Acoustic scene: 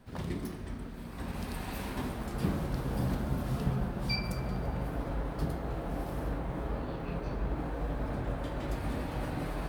elevator